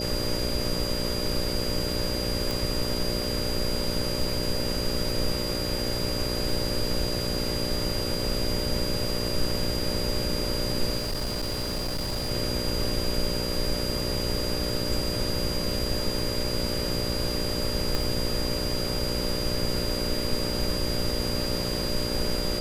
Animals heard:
Black-throated Green Warbler